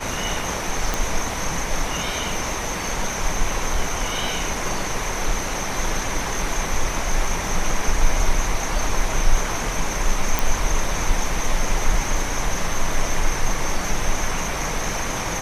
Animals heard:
Hamerkop